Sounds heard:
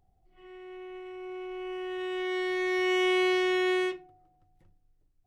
bowed string instrument, musical instrument, music